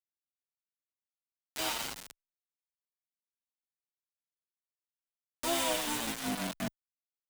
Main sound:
sigh